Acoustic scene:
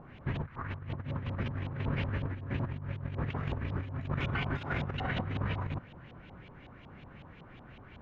restaurant